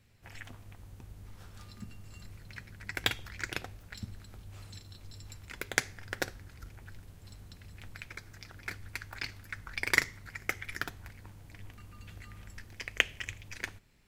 Cat Eating Dry Food
A friend's cat eating dry cat food. Yummy!
Recorded with a Zoom H2. Edited with Audacity.
Plaintext:
HTML:
bite, cat, chew, chewing, crack, eat, eating, feline, food, mouth, munch, nom, nom-nom, pet, zoom-h2